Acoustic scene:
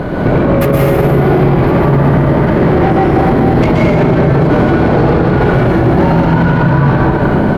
cafe